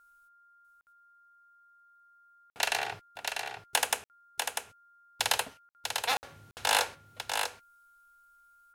Chair creaking back and forth 01
Chair creaking back and forth. Recorded on a Q2HD Zoom recorder.
chair, creak, creaking, creaking-chair, creaky, squeak, squeaking, squeaky, wood